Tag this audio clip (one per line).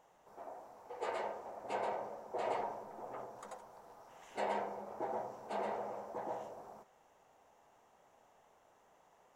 bridge
cable
contact
contact-mic
DYN-E-SET
Golden-Gate-Bridge
metal
steel-plate
wikiGong